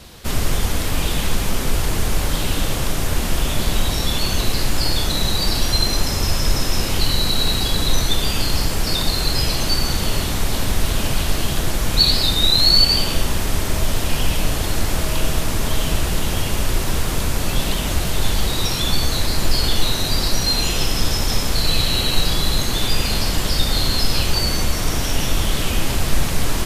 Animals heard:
Black-throated Green Warbler, Eastern Wood pewee, Red-eyed Vireo, Winter Wren